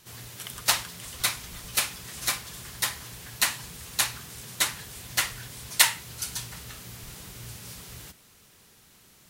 Several wine cooler bottles recorded with a Samson USB microphone direct to cool edit on the laptop as bb's from a 66 powermaster are fired from 30 feet away. First one hit labelled part, the rest hit higher towards the necks. for more splash.
air, bb, gun, plinking, rifle